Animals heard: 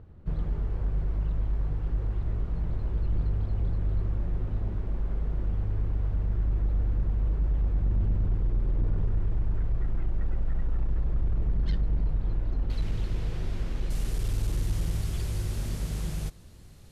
Erckel's Francolin, Hawaii Amakihi, House Finch